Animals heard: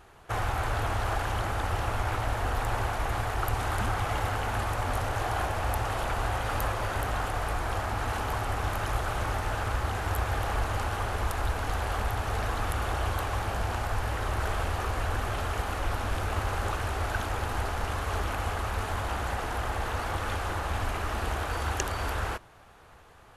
Blue Jay